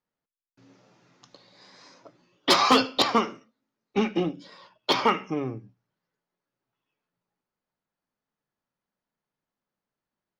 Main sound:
cough